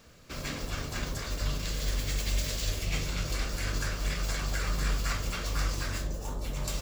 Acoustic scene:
restroom